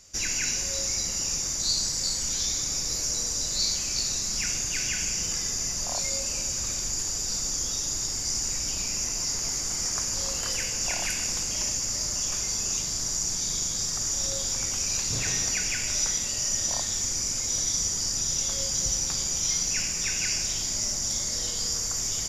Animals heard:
Black-faced Antthrush, Buff-breasted Wren, Buff-throated Saltator, Ruddy Quail-Dove